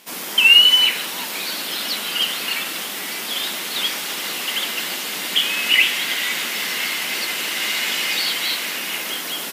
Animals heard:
Blue-naped Mousebird